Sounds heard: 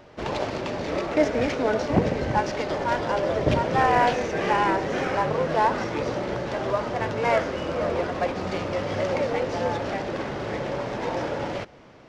conversation, speech, human voice